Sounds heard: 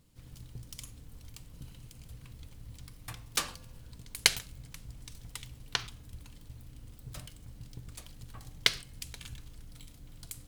fire